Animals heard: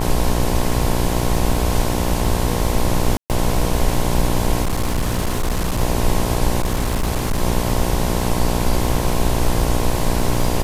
Black-throated Green Warbler